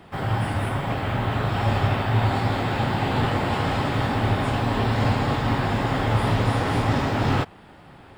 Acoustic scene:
residential area